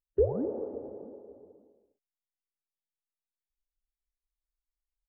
Bending a bell synth in pitch.
effect, rain, sound, Water